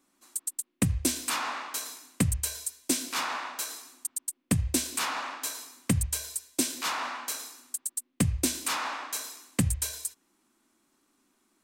Dubstep Drum+Perc loop 130bpm
A Dubstep Drum loop that I created intended for use in either Dubstep or Chillout.